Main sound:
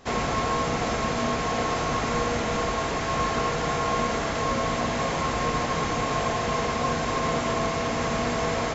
fan